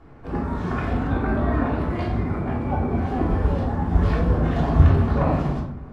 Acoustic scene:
park